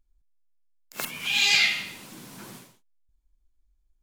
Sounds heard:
cat, domestic animals and pets, animal